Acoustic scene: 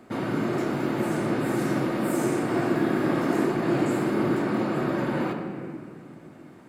subway